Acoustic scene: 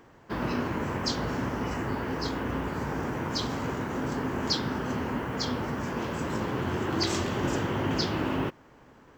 residential area